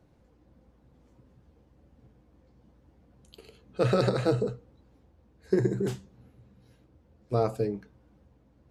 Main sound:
laughter